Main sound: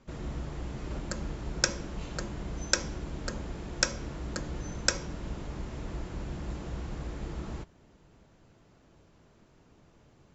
valve